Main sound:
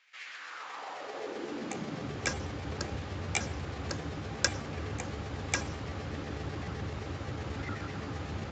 valve